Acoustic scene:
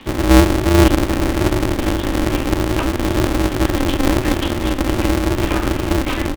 park